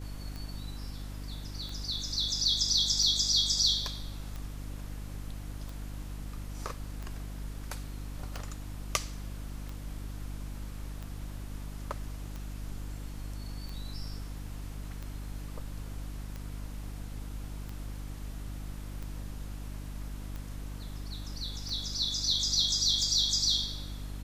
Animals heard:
Black-throated Green Warbler, Ovenbird